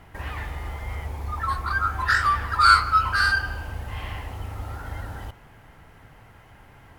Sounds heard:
bird, wild animals, animal